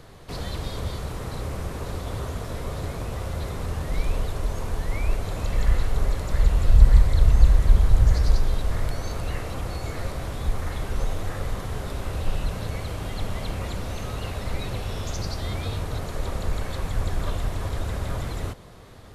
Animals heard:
Black-capped Chickadee, Blue Jay, Canada Goose, Mallard, Northern Cardinal